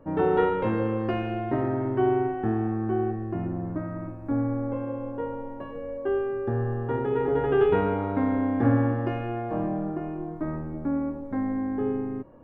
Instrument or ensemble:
solo piano